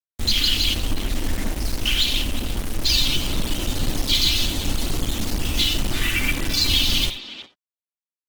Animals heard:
Hermit Thrush, Ovenbird, Red-eyed Vireo, Wood Thrush